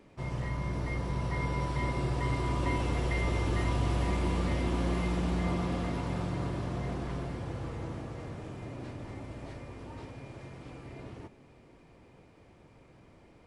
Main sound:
train